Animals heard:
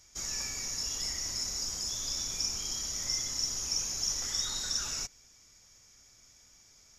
Hauxwell's Thrush, Piratic Flycatcher, Thrush-like Wren